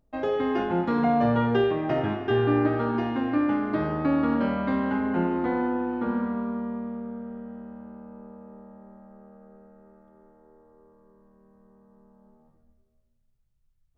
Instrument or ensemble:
solo piano